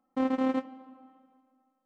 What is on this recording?
Error Sound
Sound effect you might hear when you get an error on a computer or in a video game. Made with BFXR.
windows, android, error, interface, computer, robotic